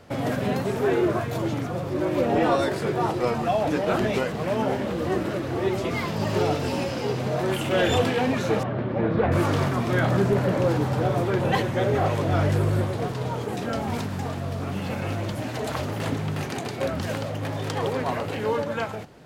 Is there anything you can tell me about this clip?
Souks Marrakesch 1
Atmosphere walking through she "Souks", the biggest market on the african kontinent.
Marokko, Marrakech, africa